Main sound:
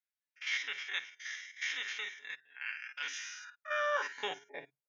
laughter